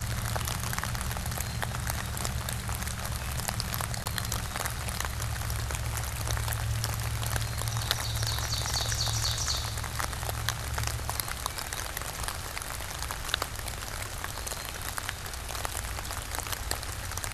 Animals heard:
Black-capped Chickadee, Ovenbird